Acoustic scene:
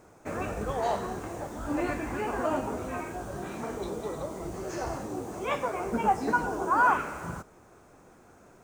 park